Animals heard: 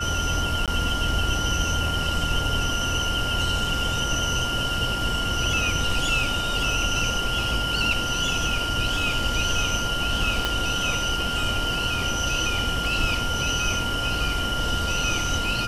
Brown Jay